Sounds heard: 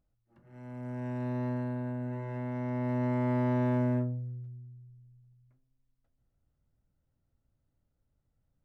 bowed string instrument, musical instrument, music